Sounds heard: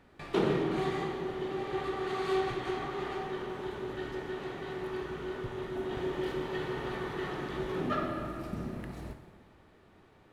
mechanisms